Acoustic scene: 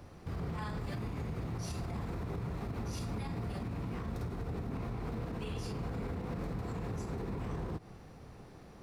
subway